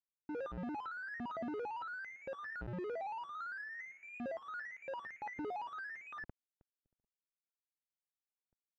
Audio demonstration of the shell sort algorithm from a Quick Basic 4.5 example program called SORTDEMO.BAS